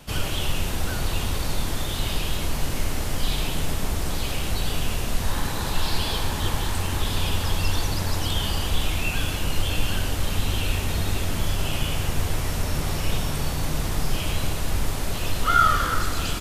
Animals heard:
American Crow, Black-throated Green Warbler, Chestnut-sided Warbler, Red-eyed Vireo, Scarlet Tanager, Veery, Yellow-bellied Sapsucker